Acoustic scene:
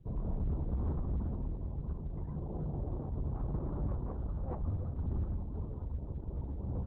bus